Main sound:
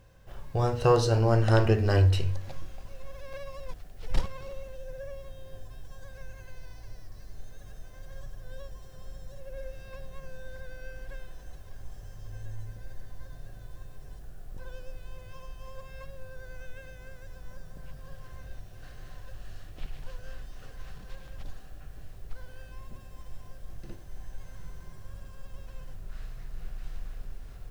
mosquito